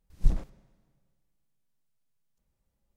Fluttering sound for use in game development.